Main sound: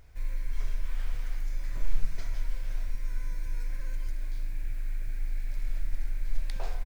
mosquito